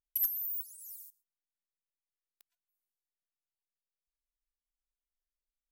high frequencies C4
This sample is part of the "K5005 multisample 20 high frequencies"
sample pack. It is a multisample to import into your favorite sampler.
It is a very experimental sound with mainly high frequencies, very
weird. In the sample pack there are 16 samples evenly spread across 5
octaves (C1 till C6). The note in the sample name (C, E or G#) does
indicate the pitch of the sound. The sound was created with the K5005
ensemble from the user library of Reaktor. After that normalizing and fades were applied within Cubase SX.
experimental, weird